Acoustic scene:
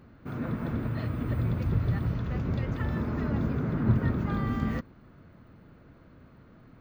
car